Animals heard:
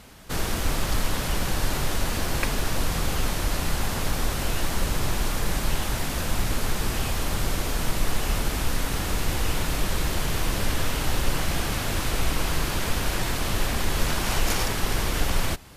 Red-eyed Vireo